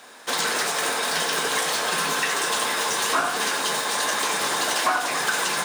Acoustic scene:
restroom